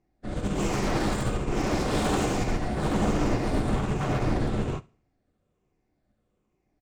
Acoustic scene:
subway